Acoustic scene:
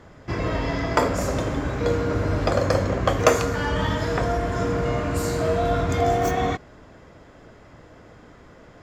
restaurant